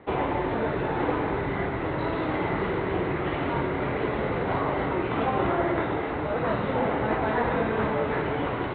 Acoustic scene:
subway station